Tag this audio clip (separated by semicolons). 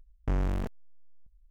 basedrum; dance; distorted; drum; electro; hard; hardcore; hit; kick; percussion; trance